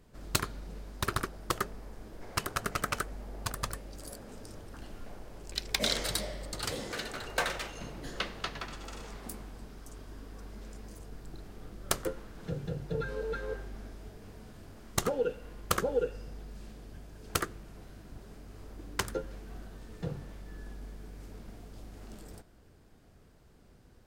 Clean and direct sounds of Slots` buttons and some game sfx. Just a little background noise.
This recording was made in Manchester Airport, UK as a part of my project for Location Sound module in Leeds Beckett University.
arcade, clean, gamble, game, games, penny